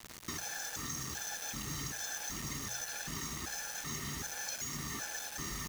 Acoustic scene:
kitchen